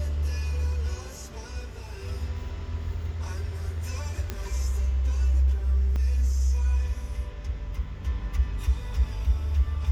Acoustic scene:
car